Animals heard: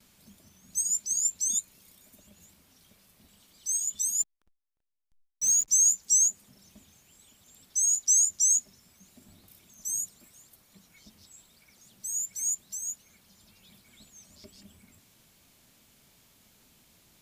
Red-cheeked Cordonbleu